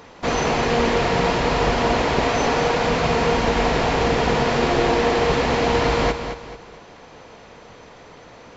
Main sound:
fan